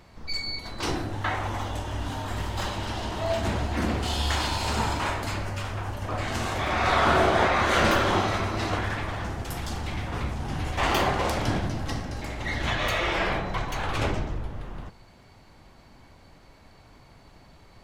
Old Garage Door Closing [Outside]
garage door opening - recorded from outside